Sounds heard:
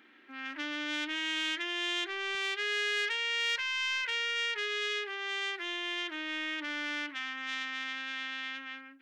trumpet, brass instrument, musical instrument, music